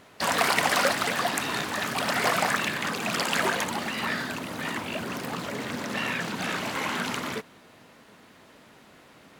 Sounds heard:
gull and seagull, waves and surf, bird, wild animals, animal, ocean, water